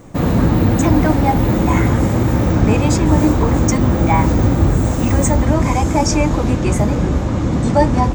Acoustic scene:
subway